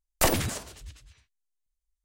pulse rifle 3
more of my lazer gun collection I made using fl studio. Trust me ....You're gonna WANT these ;)
lazers, weapons